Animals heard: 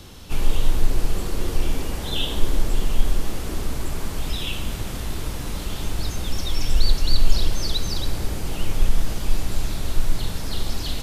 Indigo Bunting, Ovenbird, Red-eyed Vireo